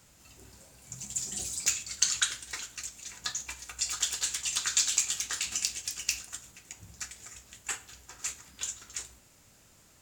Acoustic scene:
restroom